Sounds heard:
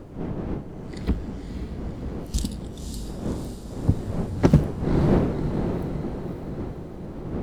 drawer open or close, domestic sounds and home sounds